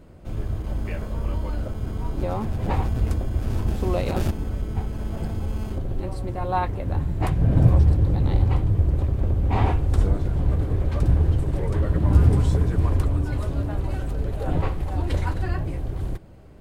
Finnish officials check documents in train at the Russian - Finland border. St.Petersburg - Helsinki
In cabin. Finnish officials check passports. Passport stamping sounds are heard. Recorded with Tascam DR-40.
border, field-recording, trans-siberian, finland, train, border-control, officer, stamp